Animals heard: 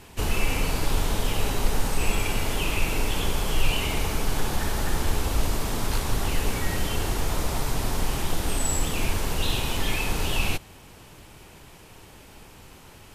American Robin, Scarlet Tanager, Wood Thrush